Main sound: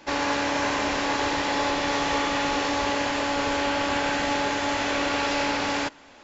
fan